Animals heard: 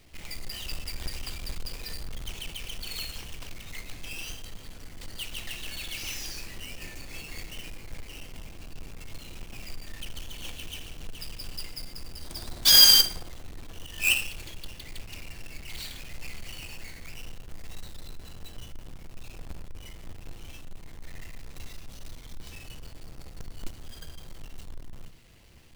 Apapane, Chinese Hwamei, Hawaii Amakihi, Iiwi, Red-billed Leiothrix